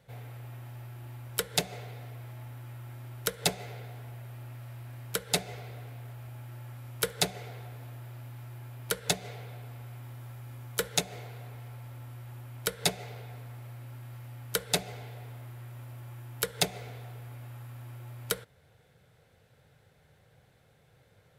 Transfer Room Pump (Loud, Clicky, Reverb, Noisy, Heavy)
A short recording of a pump at a water treatment plant. Kind of a cool, loud, regular popping sound (albeit noisy). Recorded on an iphone mic with the Rode Reporter app. Recordings are close, medium, and far distance.
ambience, chunk, click, field-recording, hum, industrial, machine, machinery, mechanical, noise, pop, pump, reverb